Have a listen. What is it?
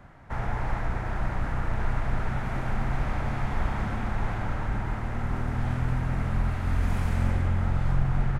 Field Recording done with my Zoom H4n with its internal mics.
Created in 2017.